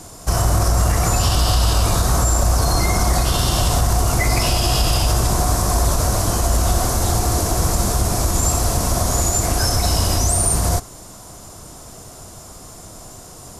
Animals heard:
European Starling, Red-winged Blackbird